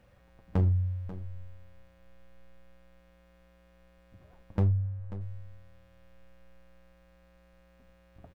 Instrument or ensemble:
electric guitar